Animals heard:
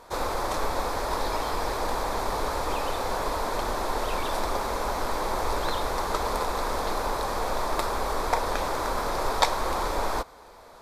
Red-eyed Vireo